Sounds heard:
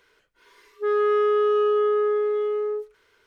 wind instrument and woodwind instrument, musical instrument, music